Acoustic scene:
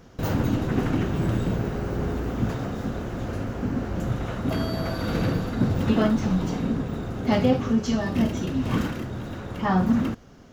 bus